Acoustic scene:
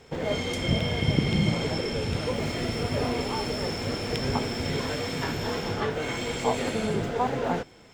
subway